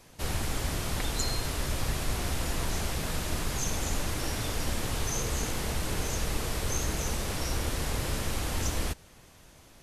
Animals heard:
Yellow-crowned Euphonia